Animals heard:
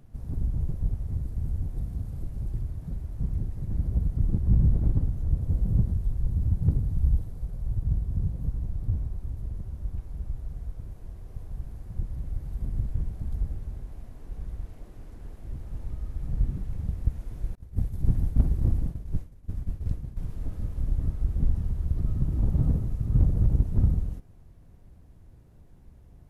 Canada Goose